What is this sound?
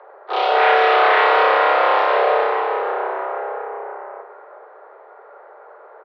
Huge horn I made.
horn, huge, gigantic